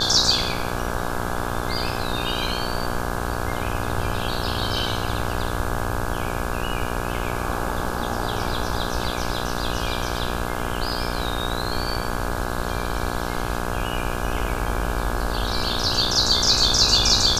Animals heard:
American Robin, Blue Jay, Dark-eyed Junco, Eastern Wood pewee, Mourning Warbler, Ovenbird